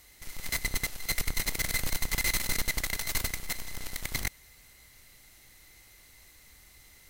Earth City 5rip
A sample from a databent file in Audacity. Use and abuse at will :)
raw, glitch, sample, databending, unprocessed